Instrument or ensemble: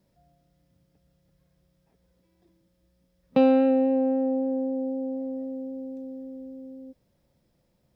electric guitar